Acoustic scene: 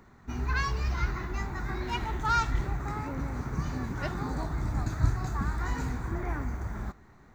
park